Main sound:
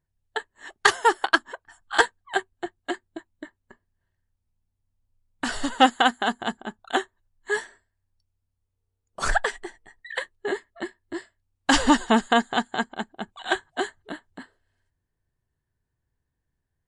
laughter